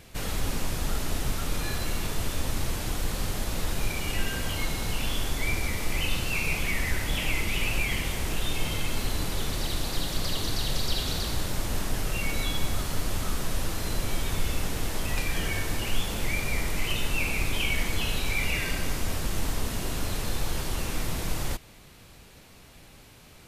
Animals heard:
Black-capped Chickadee, Ovenbird, Rose-breasted Grosbeak, Wood Thrush